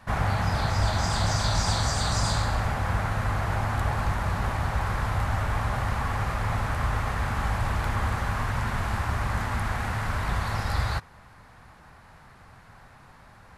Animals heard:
Common Yellowthroat, Ovenbird